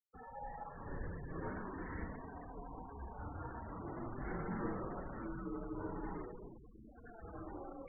environment 1st floor
Environment noise of the first floor of the library. People talking and reverberation. Recorded with a tape recorder in the library / CRAI Pompeu Fabra University.
1st, campus-upf, environment, floor, library, UPF-CS14